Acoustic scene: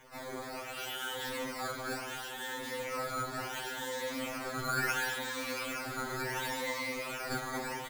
restroom